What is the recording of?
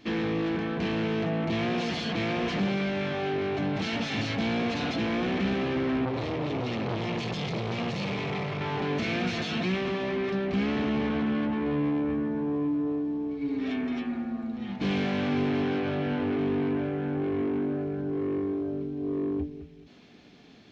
Western-style sliding guitar
Western-style guitar music.
western, experimantal, guitar, instrumental, music, experimental, electric